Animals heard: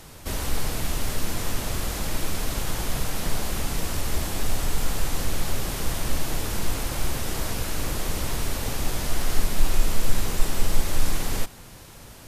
Golden-crowned Kinglet